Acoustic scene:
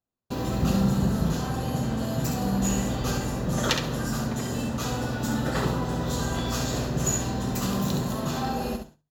cafe